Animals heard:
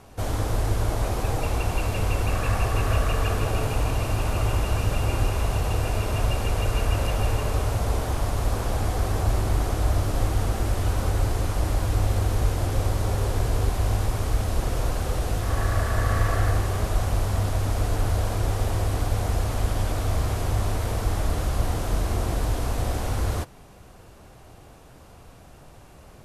Northern Flicker, unidentified bird